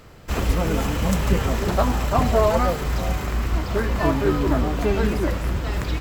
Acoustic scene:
street